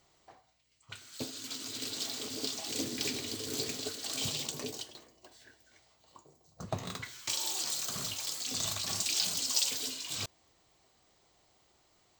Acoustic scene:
kitchen